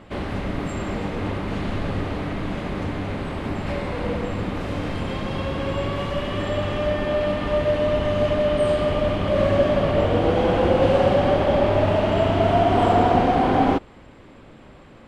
Metro Madrid Room Tone Llegada Distante Barrera Salida